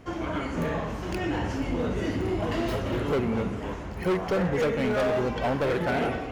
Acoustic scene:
restaurant